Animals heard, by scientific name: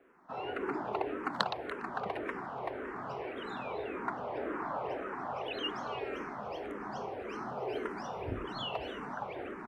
Yoyetta celis